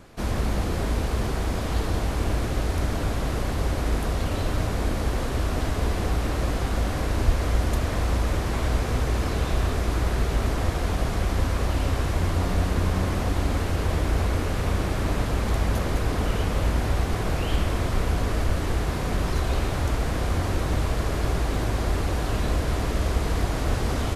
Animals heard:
Great Crested Flycatcher, Red-eyed Vireo